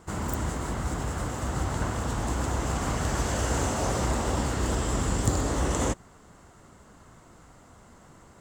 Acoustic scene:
street